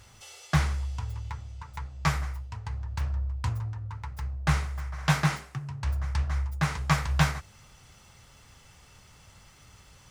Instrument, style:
drum kit, hiphop